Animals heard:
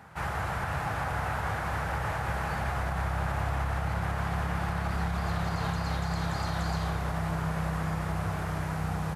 Ovenbird